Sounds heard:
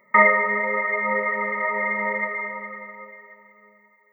organ, keyboard (musical), musical instrument, music